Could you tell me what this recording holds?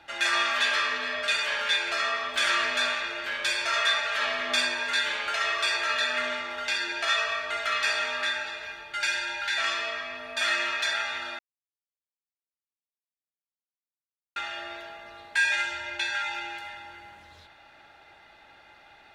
three church bells pealing / tres campanas de iglesia repicando
city, bells, spring, streetnoise, environmental-sounds-research, binaural